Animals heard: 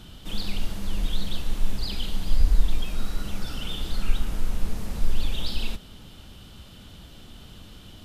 American Crow, Eastern Wood pewee, Red-eyed Vireo